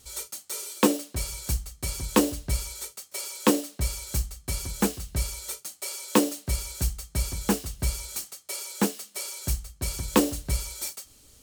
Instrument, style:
drum kit, hiphop